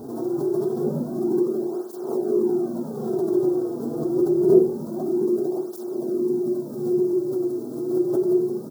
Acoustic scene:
subway